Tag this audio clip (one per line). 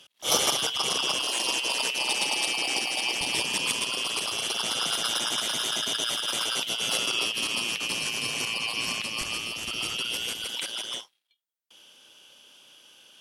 aliens
laser
scifi
spaceship
ufo